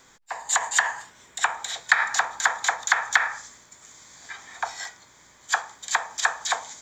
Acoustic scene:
kitchen